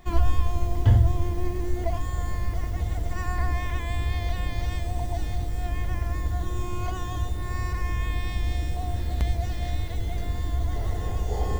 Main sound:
mosquito